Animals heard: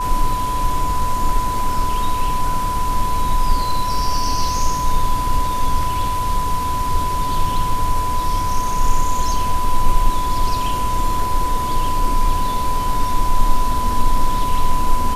Black-throated Blue Warbler, Blackburnian Warbler, Blue-headed Vireo, Northern Parula, Red-eyed Vireo